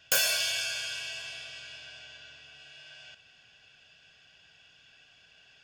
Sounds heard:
hi-hat, cymbal, percussion, musical instrument, music